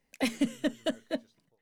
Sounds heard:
giggle, laughter, human voice